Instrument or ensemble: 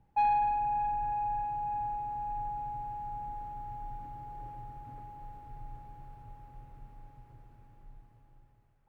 grand piano